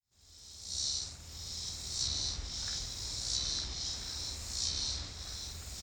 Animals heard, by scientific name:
Neotibicen robinsonianus